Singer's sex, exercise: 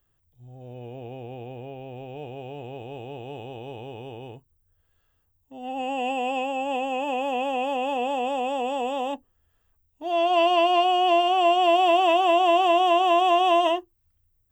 male, long tones